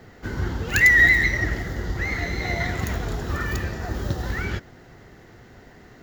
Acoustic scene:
residential area